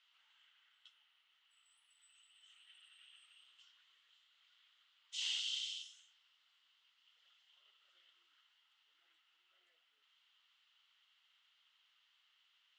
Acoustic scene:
street